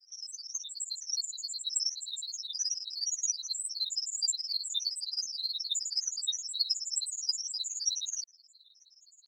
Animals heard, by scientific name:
Cyrtoxipha columbiana